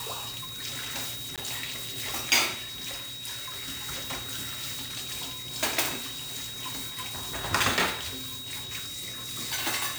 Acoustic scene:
kitchen